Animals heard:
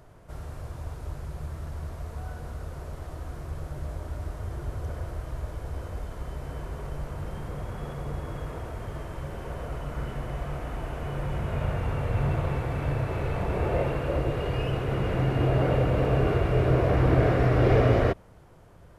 Canada Goose